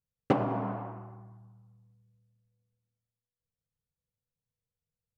Metal Drum 11
industrial, sound, container, mantra, vibration, drums, percussive, shamanic, metal, chanting, shaman, drum-loop, percussion-loop, healing, 130-bpm, percussion, chant, drum, journey